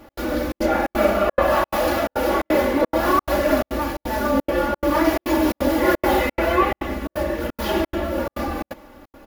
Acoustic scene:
crowded indoor